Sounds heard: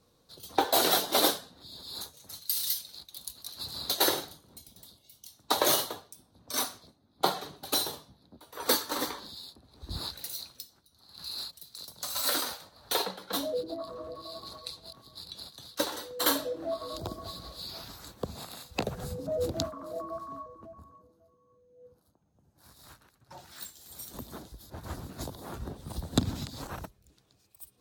cutlery dishes, keychain, phone ringing